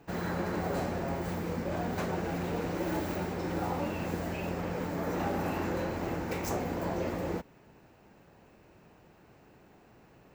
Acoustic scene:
subway station